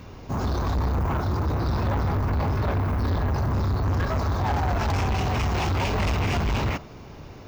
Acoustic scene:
park